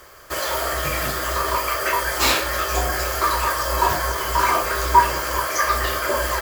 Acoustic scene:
restroom